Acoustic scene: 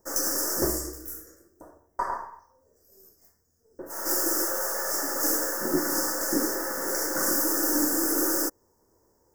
restroom